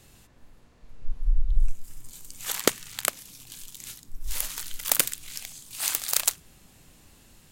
Walking on the forest crushing twigs and leaves .